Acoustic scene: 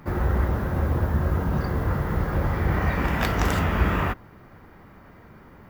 residential area